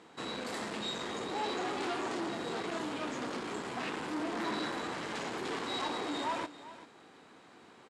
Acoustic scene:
subway station